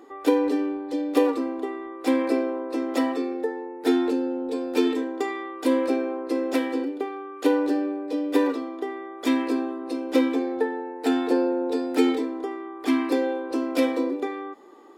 Chords: c, f, c, g
Calypso, chords, Strum, Ukulele